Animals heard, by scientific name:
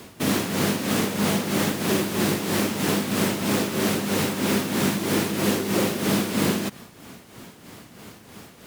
Chorthippus biguttulus